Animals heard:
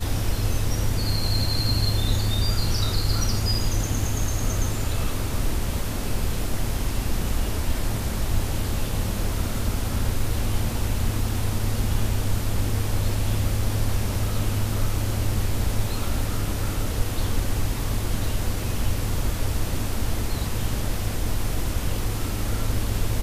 American Crow, Red-eyed Vireo, Winter Wren